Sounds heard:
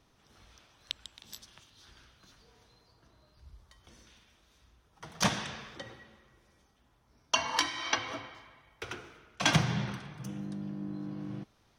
cutlery dishes, footsteps, keychain, microwave